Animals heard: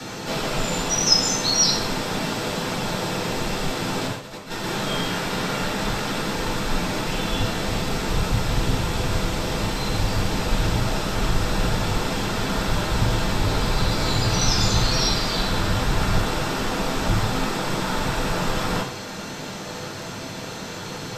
Brown Creeper, Hermit Thrush, Ovenbird